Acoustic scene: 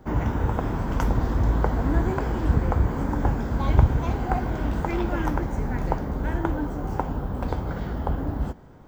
residential area